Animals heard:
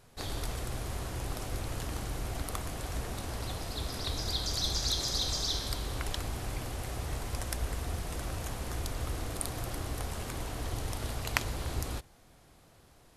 Ovenbird